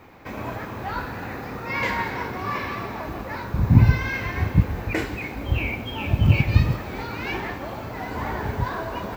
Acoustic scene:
park